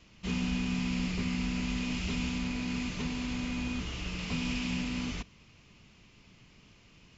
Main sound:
slide rail